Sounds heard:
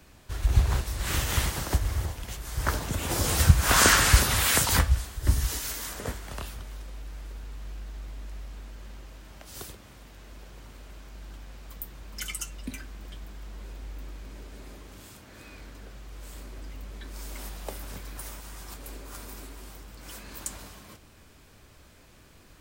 footsteps